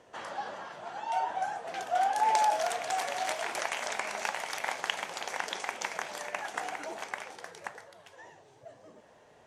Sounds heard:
laughter, human voice